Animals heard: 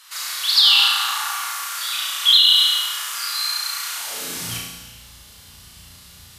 Black-throated Green Warbler, Blue-headed Vireo, Broad-winged Hawk, Hairy Woodpecker, Red-eyed Vireo